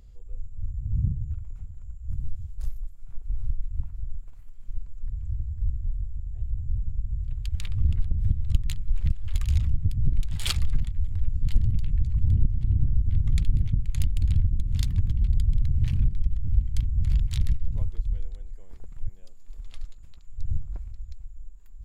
The sound of golf clubs rattling around in a golf bag. Quite of bit of wind noise and crickets, but there are points of clarity. "Golf Bag 2" is better. Recorded on a DR07 mkII in Southwest Florida.
If you can, please share the project you used this in.